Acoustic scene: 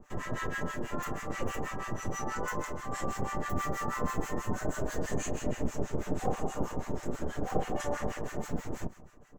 subway station